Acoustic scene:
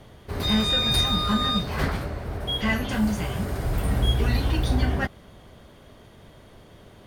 bus